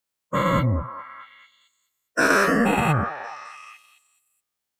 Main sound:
cough